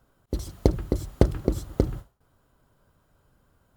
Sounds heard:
writing, domestic sounds and home sounds